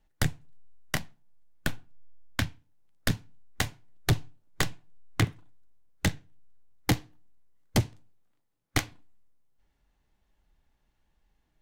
Melon beating
This is the sound of me repeatedly beating a nearly-ripe honeydew melon with a light wooden bat about as hard as I could. It works great for punches, especially with a little reverb and crunch added.
Foley used as sound effects for my audio drama, The Saga of the European King.
Recorded at Spiral Wave Radio with a a forgotten microphone in a padded studio space.
drum, melon, punch